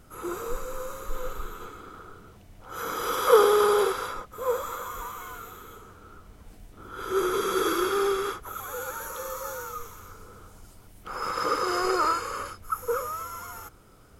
Heavy Breath Wheezing
Breath, Breathing, Wheezing